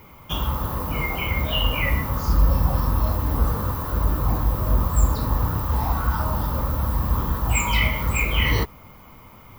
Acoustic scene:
park